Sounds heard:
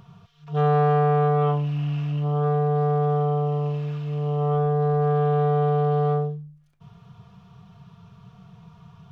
wind instrument and woodwind instrument, musical instrument, music